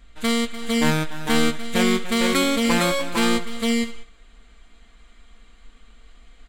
Calabria Saxophone Melody Loop - With Reverb
Honestly, I am impressed with myself!! I remade the loop from Calabria 2008 by Enur (covered by Strange/Dance Fruits, Nathan Dawe, etc.) with ReFX Nexus 4.5 from a preset in the Deep House expansion called "Piano and Sax." The sample is set at 128 BPM (a nice tempo 😉). I made it in FL Studio and added some distortion, because the original patch didn't have enough power.
This version has reverb.
dance, edm, house, loop, multiphonics, sax, saxophone, soprano-sax, soprano-saxophone